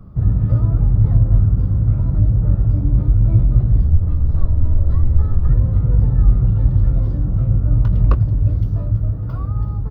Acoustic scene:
car